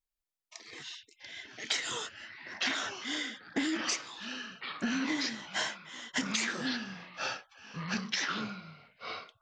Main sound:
sneeze